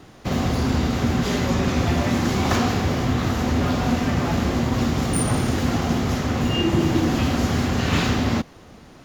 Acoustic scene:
subway station